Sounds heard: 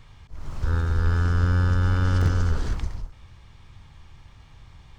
livestock and farm animals and working animals, animal